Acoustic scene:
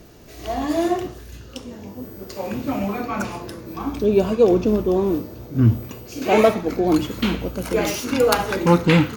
restaurant